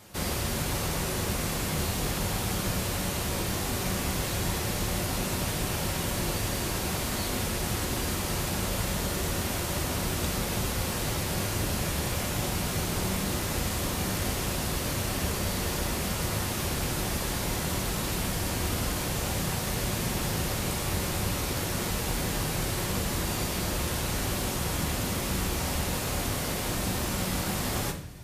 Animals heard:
Black-throated Green Warbler